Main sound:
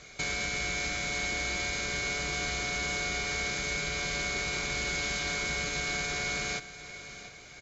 pump